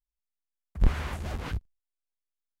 The result of a blending of a couple different sounds in Figure53's QLab program made to sound like a violent needle rip on a record. Beefier than the common 'zipper' sound.